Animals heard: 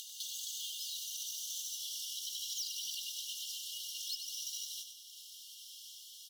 Blacksmith Lapwing